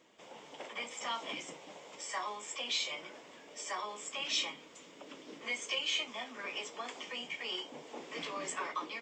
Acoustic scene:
subway